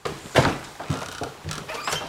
Screen Door Closing
Screen door on a front porch closings.
closing, door, Screen-Door